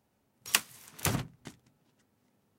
automatic umbrella opens
mechanics, opens, umbrella